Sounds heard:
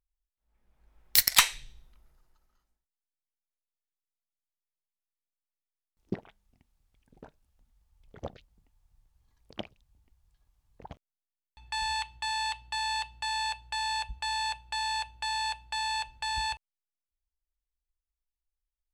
phone ringing